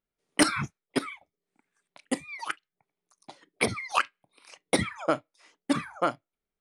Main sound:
cough